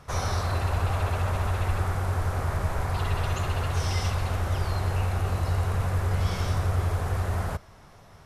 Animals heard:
Baltimore Oriole, Gray Catbird